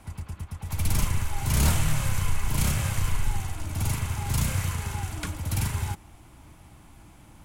Yamaha YBR125 sound
Sound of motorcicle Yamaha YBR 125
Yamaha, motorcicle, YBR125